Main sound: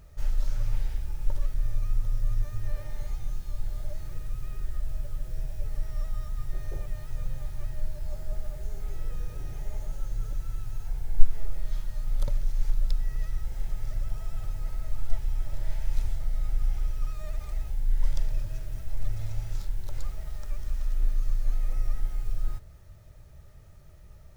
mosquito